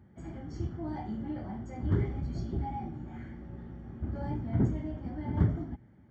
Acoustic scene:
subway